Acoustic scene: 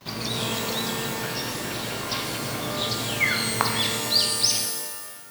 park